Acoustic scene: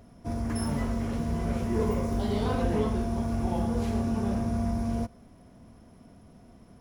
subway station